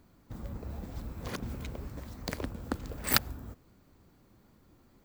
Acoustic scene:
park